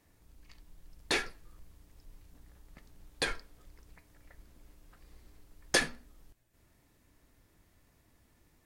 The sound of someone spitting.
spitting, saliva, spit, mouth